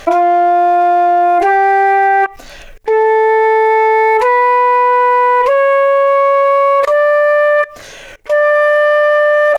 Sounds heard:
wind instrument and woodwind instrument, musical instrument, music